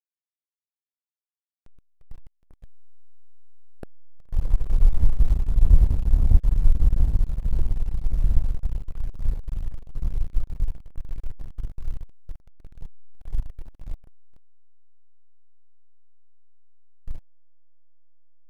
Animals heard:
Hawaii Amakihi